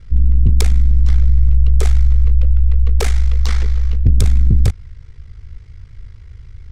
Distorto Drums 01